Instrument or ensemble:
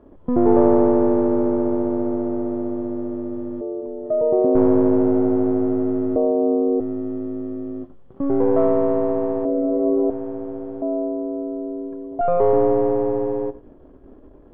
electric guitar